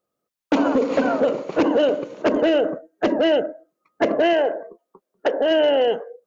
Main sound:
cough